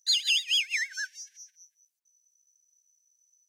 Lose Funny Retro Video Game
Created using the fantastic Chiptone synthesizer.
80s, arcade, dry, fail, funny, game, jump, loose, lose, lost, old, oldschool, power, retro, run, sci-fi, simple, synthesizer, synthetic, video, vintage, web